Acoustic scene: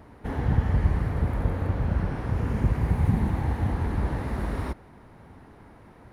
street